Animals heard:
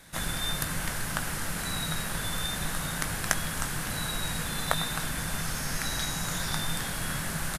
Black-capped Chickadee, Northern Parula